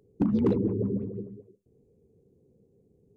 Bubble in water of an aquarium